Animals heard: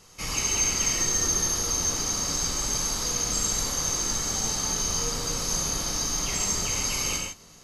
Black-faced Antthrush, Gray-fronted Dove, White-winged Becard